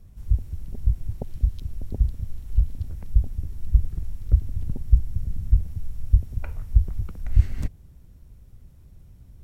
180081 Heart Beat 01
A heart beat recorded with a ZOOM H6 by using a stethoscope.
unfit, Heart, Stethoscope, Fast, OWI